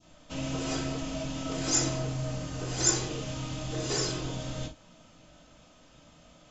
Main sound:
slide rail